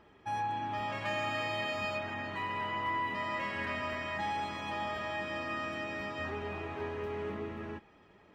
A short romantic love theme song with saxophone.